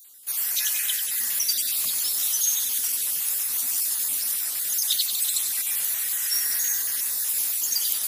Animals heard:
African Gray Flycatcher, Northern Crombec, Somali Tit